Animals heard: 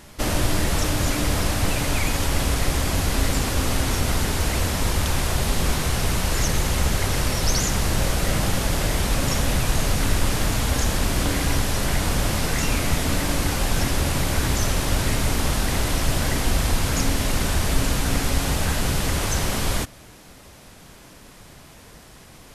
Cabanis's Wren